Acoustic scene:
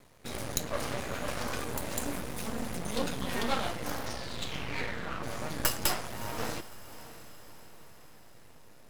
crowded indoor